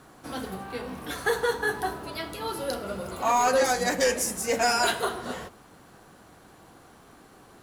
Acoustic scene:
cafe